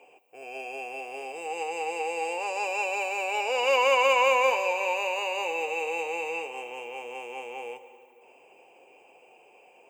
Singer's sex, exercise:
male, arpeggios